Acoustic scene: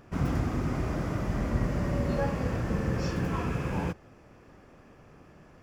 subway